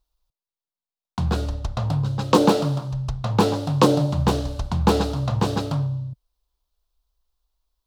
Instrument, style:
drum kit, pop